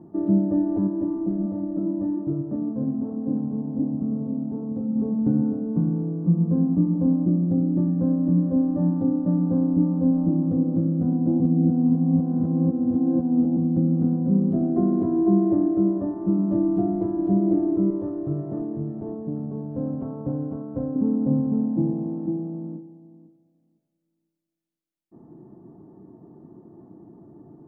Some evening piano loop I've recorded recently.